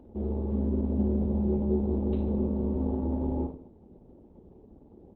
Short burst of sound from rapid beats on 30-inch diameter Ziljian gong, struck with hard 3 1/2" diameter yarn-wrapped Ziljian mallet. Recorded with Zoom H4N located 8-feet directly in front of gong, 2-feet off floor.